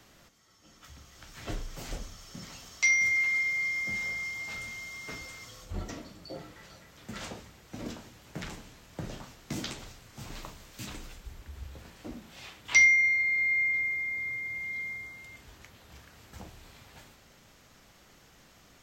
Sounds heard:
footsteps, phone ringing, running water